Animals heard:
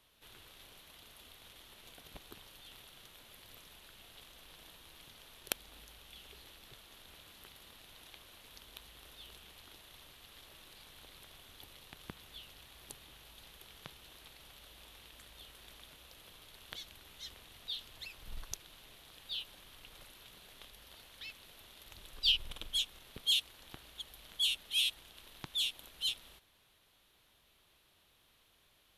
Hawaii Amakihi